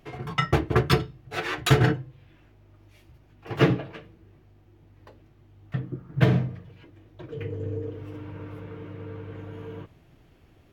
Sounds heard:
cutlery dishes, microwave